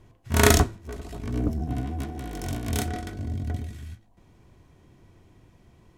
Wood Plank Scraping Close-Mic Long
Scraping a plank. Recorded in Stereo (XY) with Rode NT4 in Zoom H4.
wood, scratch, rubbed, grind, file, rubbing, shuffled, wooden, grinding, scrape, block, squeaky, scraping, plank, squeaking, shuffling, scratching, filing